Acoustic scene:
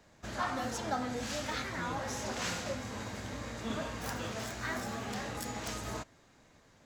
cafe